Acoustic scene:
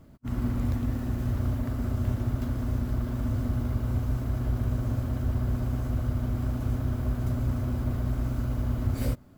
bus